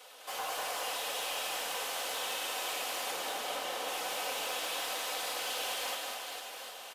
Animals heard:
Red-eyed Vireo